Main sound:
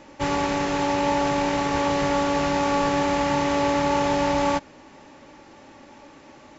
fan